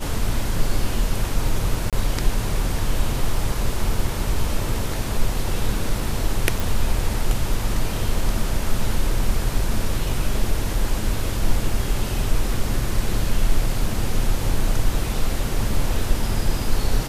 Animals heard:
Black-throated Green Warbler, Red-eyed Vireo